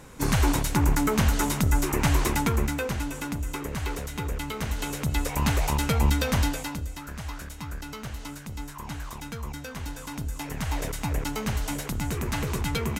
An instrumental trancy loop.